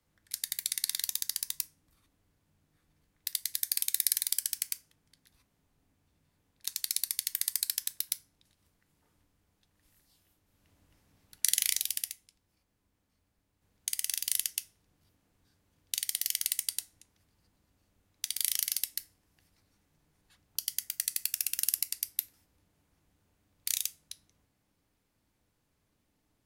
Sound of winding up a cheap wind-up toy
toy, children